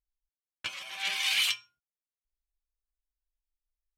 Sliding Metal 05
blacksmith, metal, shiny, clang, rod, metallic, slide, shield, steel, iron